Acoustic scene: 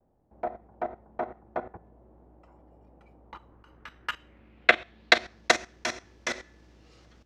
kitchen